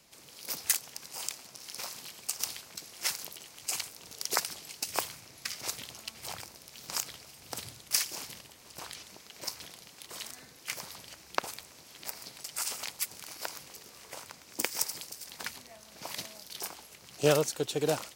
forest-walk-crickets
man walking in forest ambiance english talking crickets
ambiance, crickets, forest, man, walking